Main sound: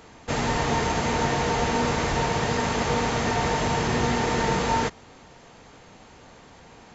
fan